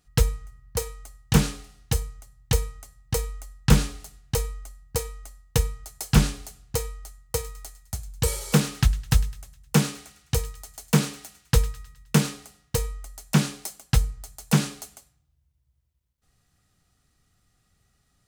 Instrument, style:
drum kit, rock